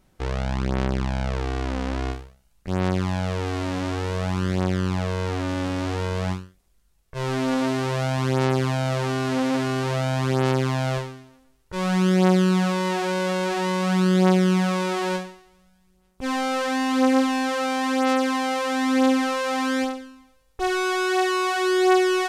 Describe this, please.
RMIF Opus Strings
A multisample of Strings sound from vintage Soviet synthesizer RMIF Opus incl. internal chorus.Two notes from each octave (C and F#) were sampled.
String-Machine, RMIF, Vintage, Opus, Synthesizer